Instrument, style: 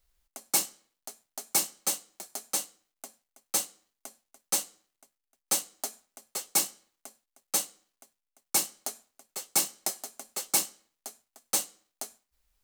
drum kit, jazz